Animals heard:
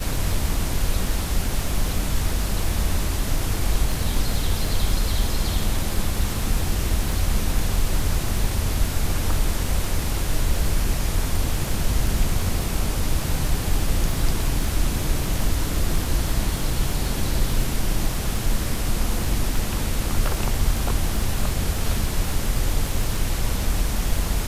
Ovenbird